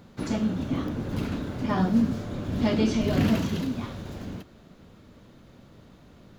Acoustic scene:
bus